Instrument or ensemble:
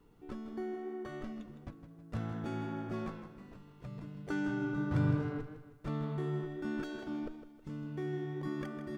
acoustic guitar